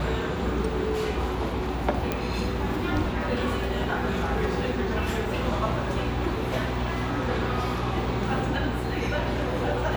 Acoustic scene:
restaurant